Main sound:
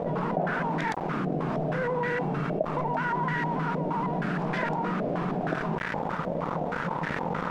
mosquito